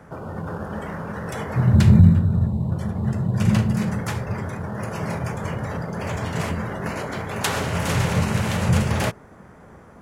very dense afternoon summer thunderstorm in the city, with rain on the metal roof, recorded by Huawei phone, inside of the office room. you can hear how the rain intensifies after the thunder.
Recording Date: 20.06.2019